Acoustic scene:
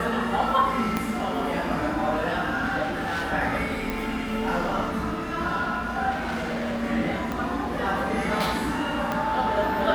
crowded indoor